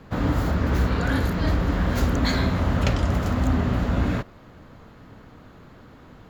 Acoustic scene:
restaurant